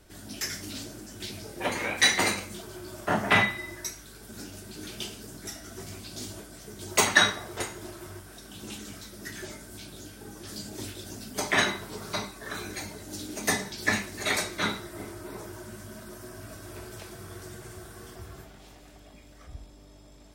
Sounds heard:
cutlery dishes, running water